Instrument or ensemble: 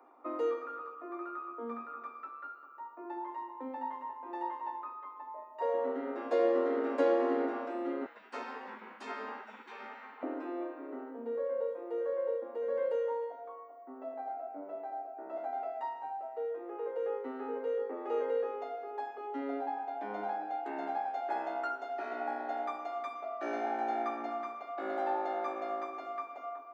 solo piano